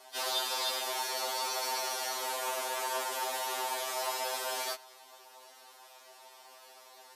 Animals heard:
Black-throated Green Warbler, Dark-eyed Junco, Ovenbird